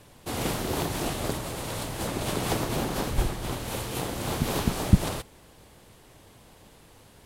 Running in a dress
Running on carpet barefoot in a satin dress
material, movement, clothing, dress, run, satin, running